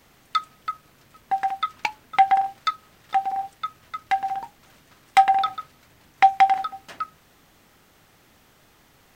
Windbell playing music during rain
ambient, bell, drops, field-recording, forest, house, nature, night, rain, relaxing, sound, water, wind, windbell